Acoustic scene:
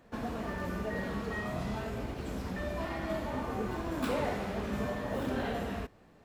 cafe